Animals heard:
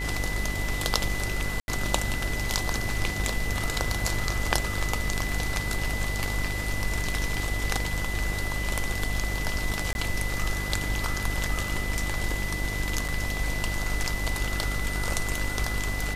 American Crow